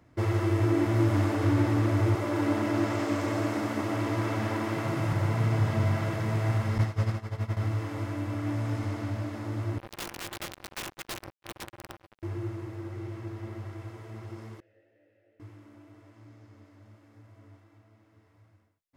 Mirage on Mars
After being stranded on Mars for days without water, you gaze through the spaceships window and see what appears to be blue liquid flowing in the distance. Should you make the journey?